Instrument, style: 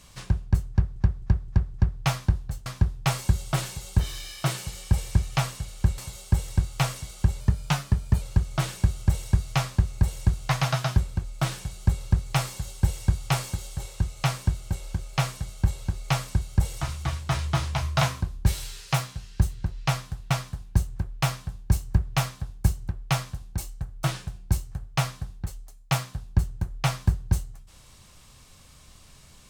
drum kit, rock